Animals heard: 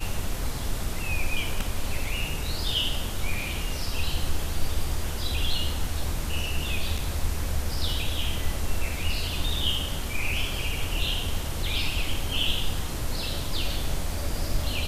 Blue-headed Vireo, Red-eyed Vireo, Scarlet Tanager